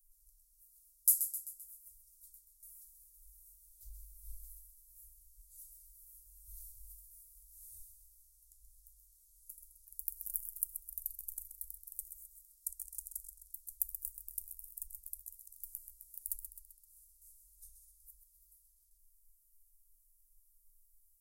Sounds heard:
footsteps, keyboard typing, light switch